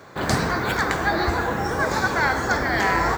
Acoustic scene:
park